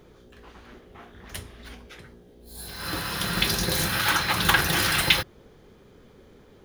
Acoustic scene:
kitchen